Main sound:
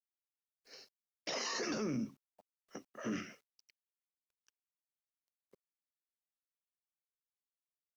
cough